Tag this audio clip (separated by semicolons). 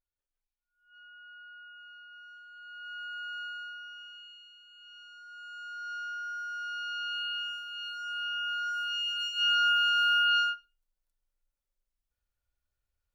clarinet; F6; good-sounds; neumann-U87